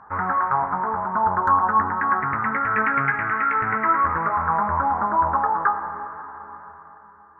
speed hi
Bass. (emphasis on the period)
This is the Higher octave one.
-Tempo: 140 bpm
-Progression: F#(2x) A E
-Awesome?: I think so.
bass, fast, rave, speedy, trance